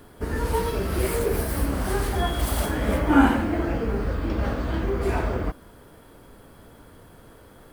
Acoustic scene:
subway station